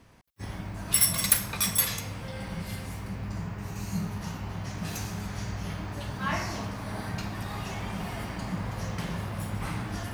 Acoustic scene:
restaurant